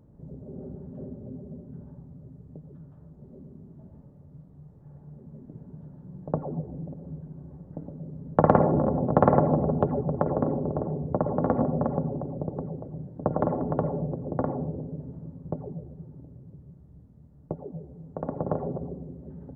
GGB 0304 suspender NE10SE
Contact mic recording of the Golden Gate Bridge in San Francisco, CA, USA at NE suspender cluster 10, SE cable. Recorded February 26, 2011 using a Sony PCM-D50 recorder with Schertler DYN-E-SET wired mic attached to the cable with putty. Outer cables quite active today!